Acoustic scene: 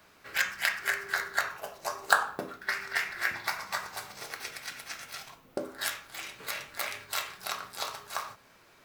restroom